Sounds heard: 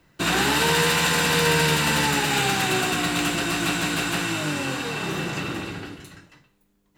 engine